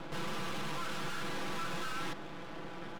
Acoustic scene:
subway